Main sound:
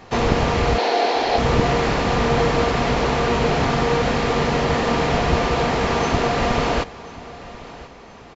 fan